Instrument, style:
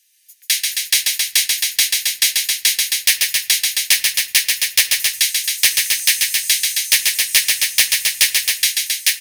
drum kit, punk